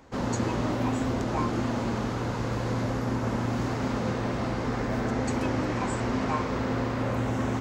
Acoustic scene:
subway